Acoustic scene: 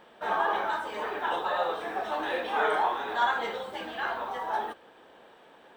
crowded indoor